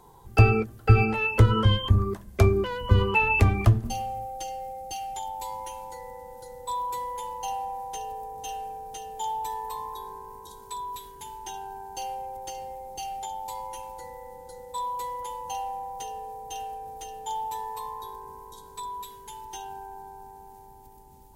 Genre: Cute, Happy
I was exploring some presets on VST and I encountered some weird/unique presets that are highly compatible with the cute music genre. So I've made this cute background music.